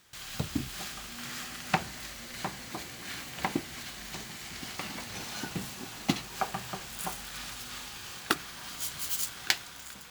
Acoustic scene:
kitchen